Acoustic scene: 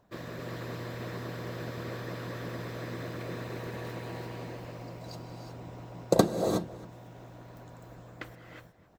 kitchen